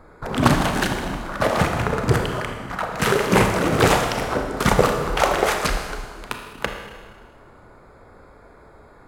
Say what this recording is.
Mies putoaa jäihin / Thin ice gives way, man falls into icy water, splashing
Heikko jää murtuu, mies putoaa veteen, loisketta, jää murtuu, lopussa mies pääsee ylös.
Paikka/Place: Suomi / Finland / Lohja, Retlahti
Aika/Date: 21.11.1988